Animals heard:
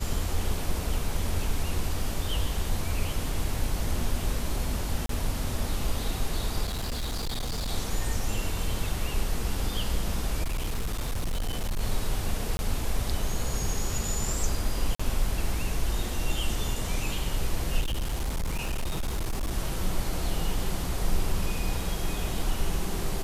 Barred Owl, Blackburnian Warbler, Hermit Thrush, Ovenbird, Scarlet Tanager